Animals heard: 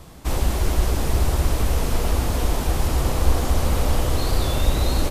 Eastern Wood pewee, Red-breasted Nuthatch